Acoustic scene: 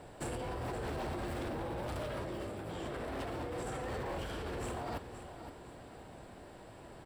crowded indoor